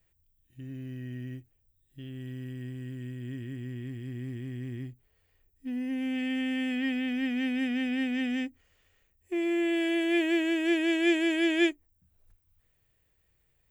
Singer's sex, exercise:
male, long tones